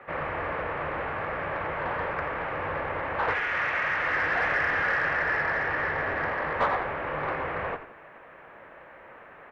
taking the train to Sitges
hum, inside, train